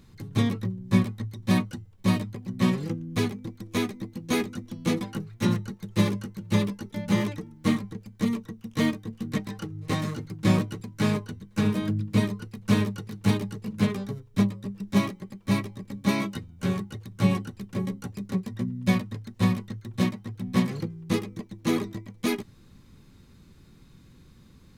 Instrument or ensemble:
acoustic guitar